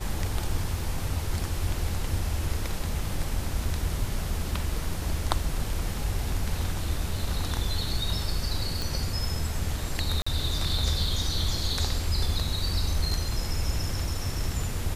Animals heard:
Ovenbird, Winter Wren